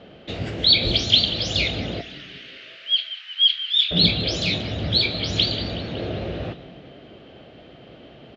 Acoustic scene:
park